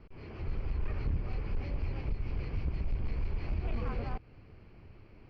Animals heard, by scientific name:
Cicada orni